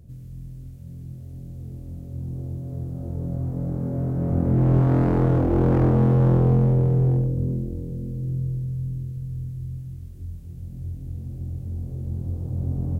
synthesizer sequence 48
synthesizer processed samples
sequence, synthesizer, transformation